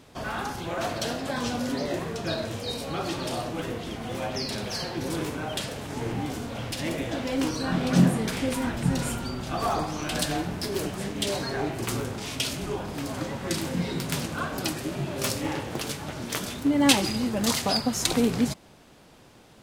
crowd ext light students on covered concrete path of university campus could be courtyard boomy voices echo scratchy steps kinda too close for ambience Mbale, Uganda, Africa 2016
Africa, campus, courtyard, crowd, ext, light, students, Uganda